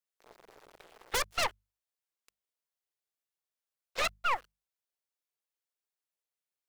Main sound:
sneeze